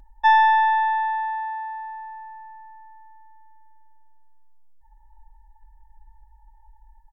Celtic Harp -A5
All sounds are created with the pluck-.function of audacity.
I modified the attack phase, changed some harmonics with notch-filter and
Lowpass.
For the pluck noise I used a bandpass- filtered white noise.
Ethnic, Celtic-Harp, Koto, Plucked, Harp